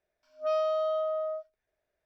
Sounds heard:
wind instrument and woodwind instrument, musical instrument, music